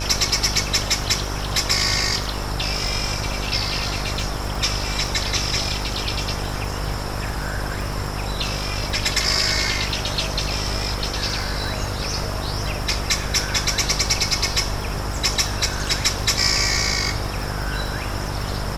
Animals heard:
Helmeted Guineafowl